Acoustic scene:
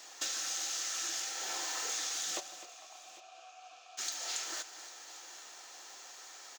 restroom